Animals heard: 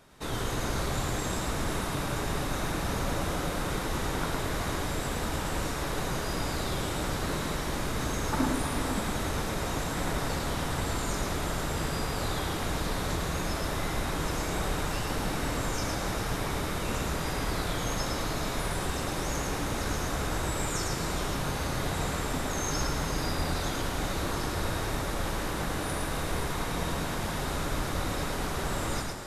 Rufous-collared Sparrow